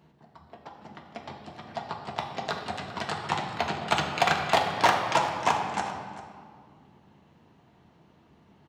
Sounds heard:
livestock and farm animals and working animals, animal